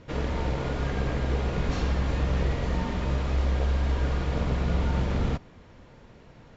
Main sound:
fan